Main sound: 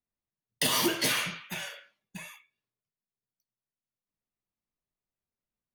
cough